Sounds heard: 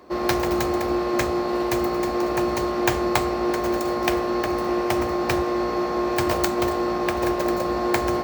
coffee machine, keyboard typing